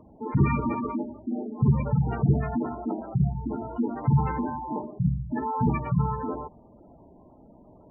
banda de pueblo. band of a town.
banda, fiesta, cohetes, party, band, town